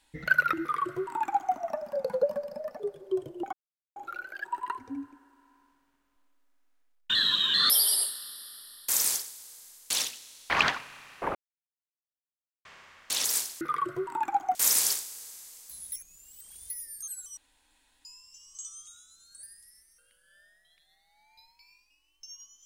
A mini-collection of noises that can be extracted for single dramatic uses, likely in a horror production.